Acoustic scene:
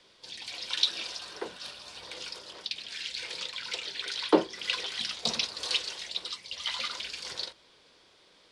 kitchen